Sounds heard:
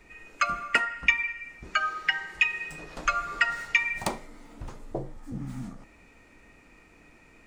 phone ringing